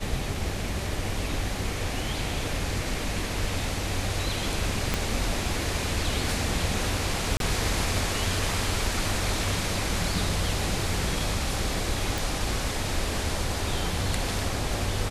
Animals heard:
Red-eyed Vireo